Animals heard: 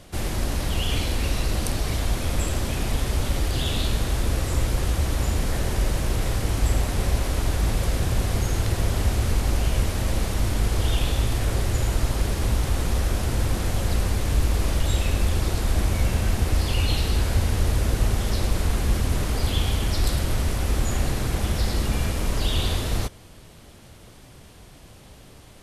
American Goldfinch, Red-eyed Vireo, unidentified bird